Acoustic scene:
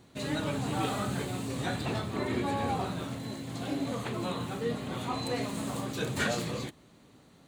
crowded indoor